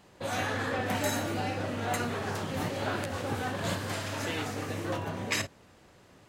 20091217.22.breakfast.bar
typical noisy bar ambiance at breakfast time, voices speaking in Spanish. noise of store blinds being raised manually. Recorded in Seville (Plaza de la Encarnacion) during the filming of the documentary 'El caracol y el laberinto' (The Snail and the labyrinth), directed by Wilson Osorio for Minimal Films. Olympus LS10 recorder internal mics
bar, voice